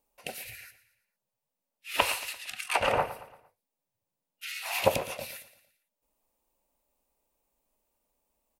Turning pages in a book
Sound of turning pages of Harry Potter and the Chamber of Secrets.
pages, sfx, sound-design, effect, read, flip, sound, turn, newspaper, paper, ASMR, reading, turning